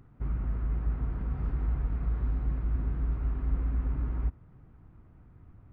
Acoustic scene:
car